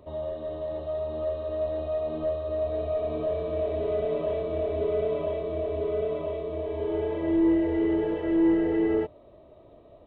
evolving drone pad
Infinitely evolving drone made with Ableton and a combination of freeware synths. Sounds a bit like throat singing. Pitch changes are synced to 20bpm. No audio processing has been done other than cross fading.
ambient, haunting, synth, drone, pad, space, soundscape, evolving